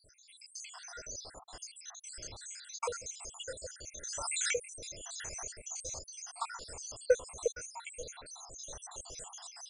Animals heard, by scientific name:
Boana faber